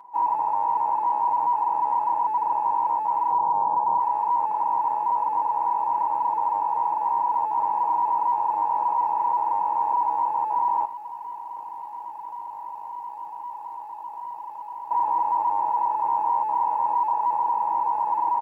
Various recordings of different data transmissions over shortwave or HF radio frequencies.
radio, shortwave